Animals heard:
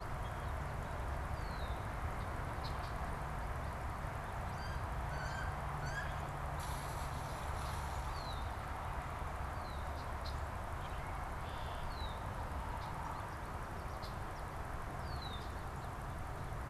Red-winged Blackbird, Wood Duck